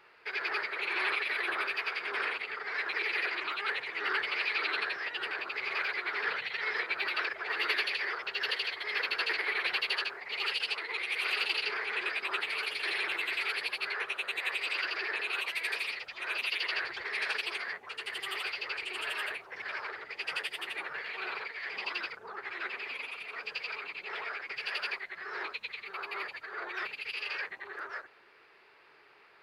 Scary screaming frogs
A quite scary recording full of screaming frogs and toads. Recorded near by a pond in Czech Republic, Brno. After a minute, a really big rumble begins.
Recorded with Tascam DR 22WL, tripod, windscreen.
ambience, birds, brno, croak, field-recording, frog, frogs, marsh, nature, pond, swamp, toads